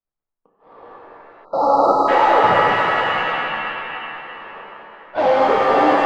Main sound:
cough